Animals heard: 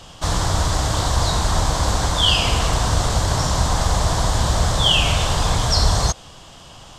Gray Catbird, Veery